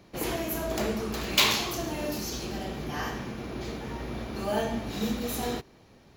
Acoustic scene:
cafe